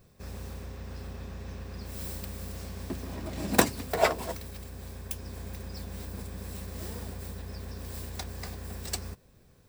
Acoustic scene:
car